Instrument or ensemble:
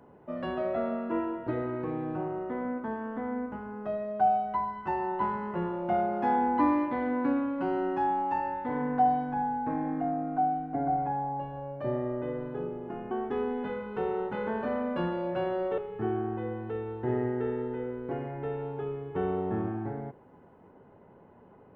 solo piano